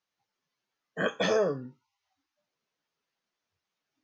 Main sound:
throat clearing